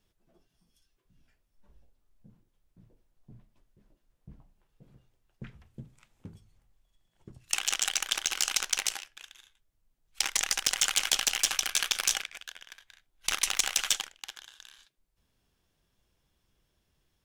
shaking a can of paint in spray, uncovering a cap, spraying.
Recorded with TLM103.
Hope it'll be usefull
aerosol, farba, graffiti, paint, spray, spraycan, spreyu, w